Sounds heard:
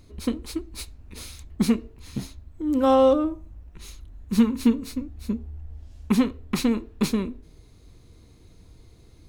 human voice